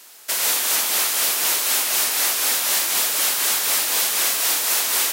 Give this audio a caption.
andrea bonin03
bruit blanc avec trémolo
typlogie: impulsion complexe
morphologie:
son seul complexe
grain, frémissant
allure mécanique, ordre
attaque abrupte